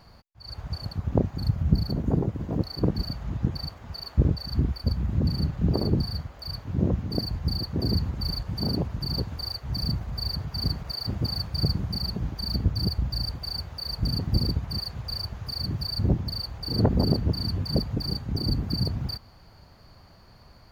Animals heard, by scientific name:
Gryllus campestris